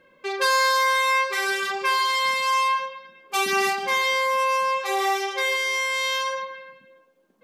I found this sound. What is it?
A fireman's siren. Recorded during a interview in a fire department with Nokia N95.
car, fireman, siren